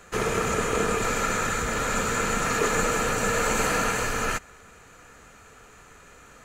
Coffeemaker-harsh-hiss
sound of steam from coffee maker after brew. Harsher hiss
coffee, coffeemaker, hiss, steam